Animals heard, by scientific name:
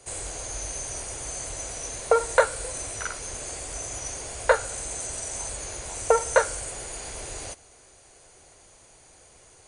Boana faber